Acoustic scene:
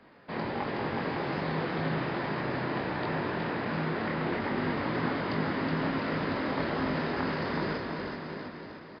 street